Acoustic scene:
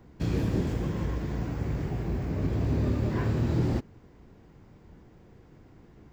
residential area